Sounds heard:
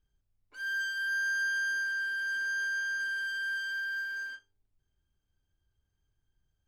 bowed string instrument, musical instrument, music